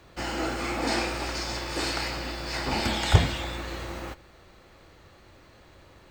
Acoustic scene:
elevator